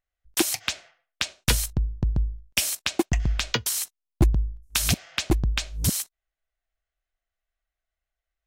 TechOddLoop1 LC 110bpm
Odd Techno Loop